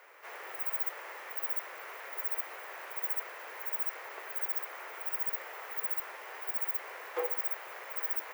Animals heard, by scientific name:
Platycleis albopunctata